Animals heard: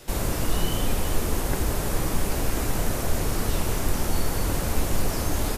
Black-throated Green Warbler